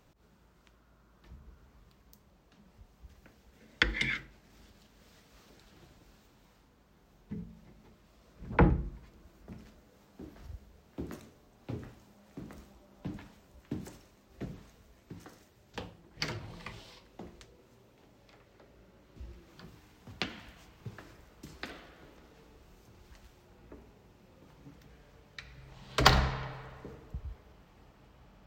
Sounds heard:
door open close, footsteps, wardrobe drawer open close